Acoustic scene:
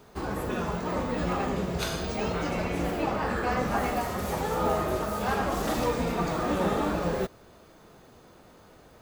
crowded indoor